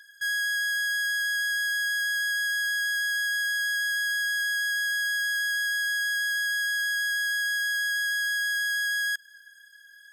Transistor Organ Violin - G#6
Sample of an old combo organ set to its "Violin" setting.
Recorded with a DI-Box and a RME Babyface using Cubase.
Have fun!
analogue, transistor-organ, vibrato, 70s, string-emulation, electric-organ, electronic-organ, raw, analog, strings, vintage, combo-organ, sample